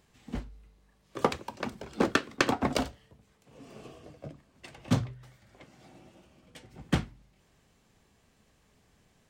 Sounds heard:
wardrobe drawer open close